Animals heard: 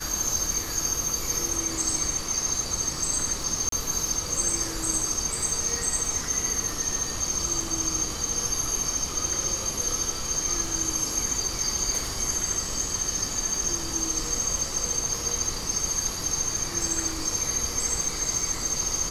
Black-faced Antthrush, Blue-gray Saltator, Buff-throated Woodcreeper, Gray-fronted Dove